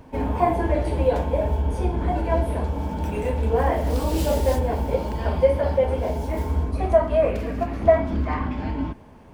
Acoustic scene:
subway